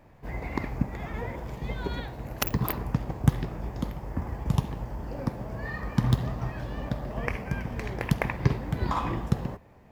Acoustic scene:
park